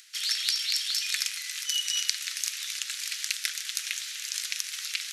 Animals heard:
Hawaii Amakihi, Iiwi